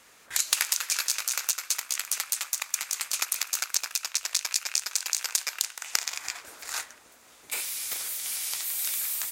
Shaking spray box and spraying
Shaking a box of paint spray and spraying.
a, box, graffiti, paint, shaking, spray, spraybox, spraying